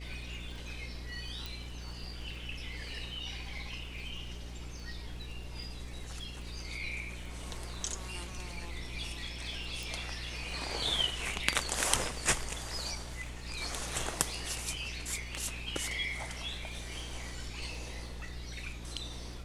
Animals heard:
Apapane, Hawaii Amakihi, Iiwi, Omao, Red-billed Leiothrix